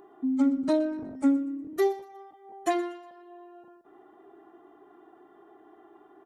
258090 orpheuz santur-phrase hpsModel sines
Harmonic sound extracted with sms-tools, HPS model, with parameters:
windowType: blackman
windowSize (M): 1765
FFTSize (N): 2048
# parameters to identify peaks and harmonics:
Magnitude threshold (t): -100
Min duration: 0.1
Max number of harmonics: 147
Min f0: 250
Max f0: 400
Max error in f0 detection: 7
Max freq dev in harmonic tracks: 0.01
Stochastic approximation factor: 0.2
ASPMA, Harmonic, Model